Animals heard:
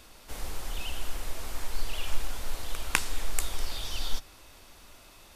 Ovenbird, Red-eyed Vireo